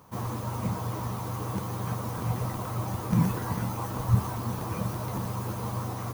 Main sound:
sigh